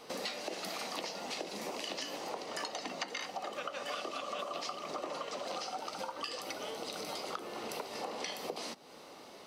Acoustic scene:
restaurant